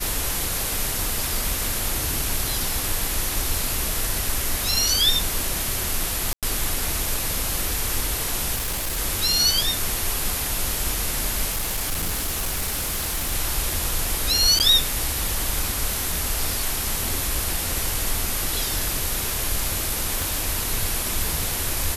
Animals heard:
Hawaii Amakihi